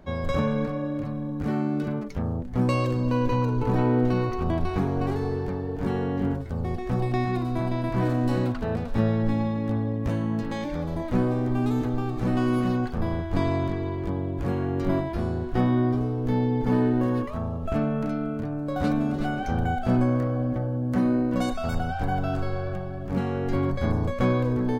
Instrumental composition, rythm and solo guitar. Slow and melodical guitar sound.
Playd by surplus